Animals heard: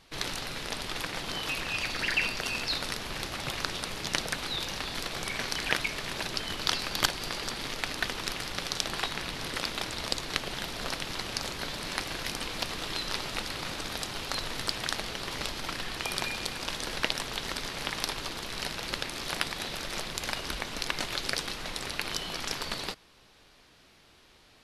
Apapane, Iiwi, Omao, Warbling White-eye